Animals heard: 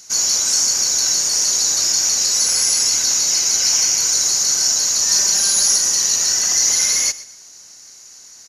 Amazonian Trogon, Buff-breasted Wren, Striped Woodcreeper, unidentified bird